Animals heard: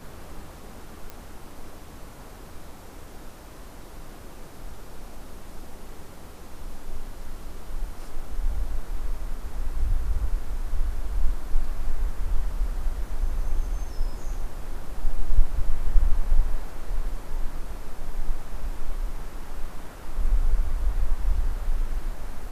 Black-throated Green Warbler